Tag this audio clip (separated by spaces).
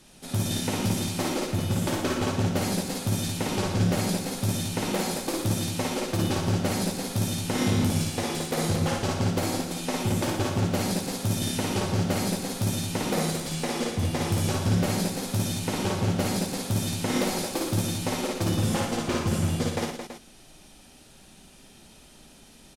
beat beats bigbeat break breakbeat breakbeats breaks drum drumbeat drum-loop drumloop drumloops drums jungle loop loops snare